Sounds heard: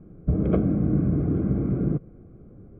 window open close